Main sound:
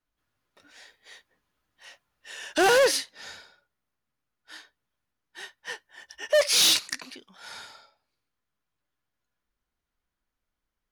sneeze